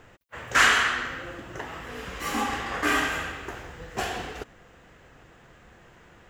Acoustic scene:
restaurant